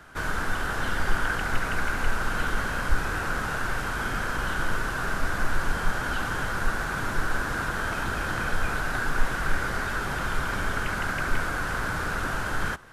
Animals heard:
Apapane